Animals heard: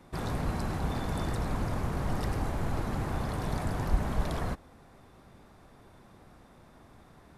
Black-capped Chickadee